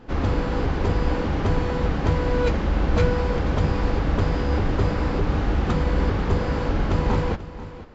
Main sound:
slide rail